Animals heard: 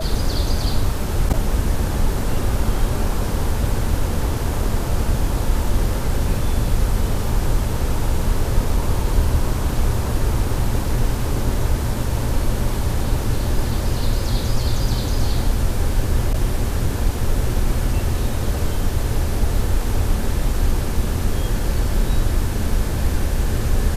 Hermit Thrush, Ovenbird